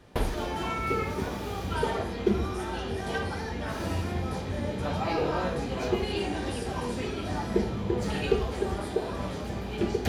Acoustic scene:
cafe